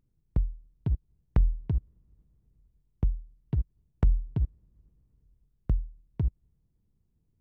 the cube bombo
They have been created with diverse software on Windows and Linux (drumboxes, synths and samplers) and processed with some FX.
bass, bassdrum, fx, loops, pack, percussion, remix, sample-pack, synths, the-cube